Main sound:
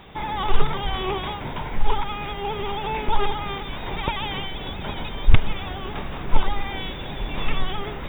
mosquito